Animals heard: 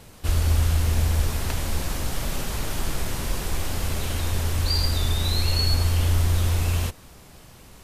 Blue-headed Vireo, Eastern Wood pewee, Scarlet Tanager